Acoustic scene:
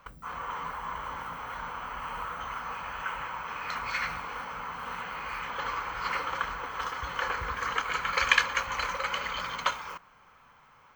park